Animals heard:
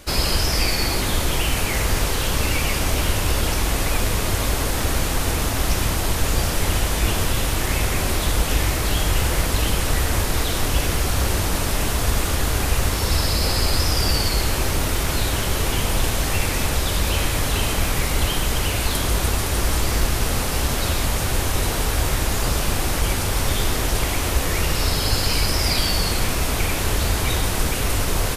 Black-headed Grosbeak, Orange-crowned Warbler